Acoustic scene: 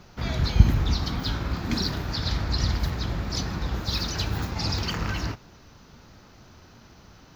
park